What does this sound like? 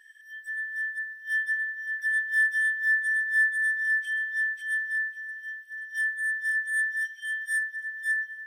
A glass of water tuned, if I remember right, to A, and bowed mercilessly with wet fingers. (I plan to Hourglass this sometime.)
Recorded by Sony Xperia C5305, some editing in Audition.